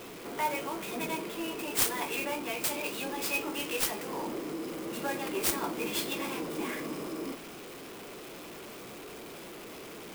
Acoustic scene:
subway